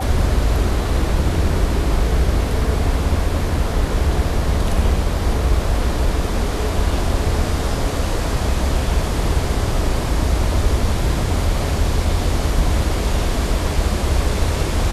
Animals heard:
Song Sparrow